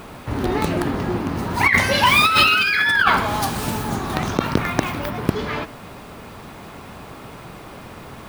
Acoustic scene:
park